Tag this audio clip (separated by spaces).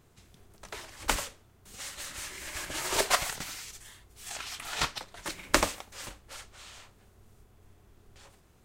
ancient-maps treasure-map thick-paper-maps rolled-paper